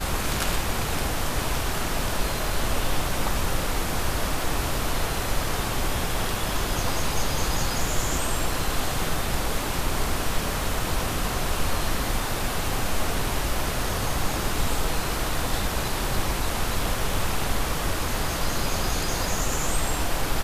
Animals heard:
Blackburnian Warbler